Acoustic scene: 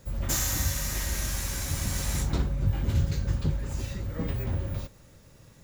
bus